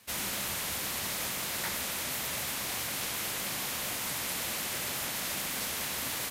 well.....field recording is a bit of a stretch This was recorded on my back porch in Springfield MO USA in June of 2000. I used a minidisk and two PZM's and a home made spliter box that worked only if you never touched it. It was one in the morning to try and avoid most of the traffic. Rain starts about half way in. Enjoy
field, rain, soft-thunder, recording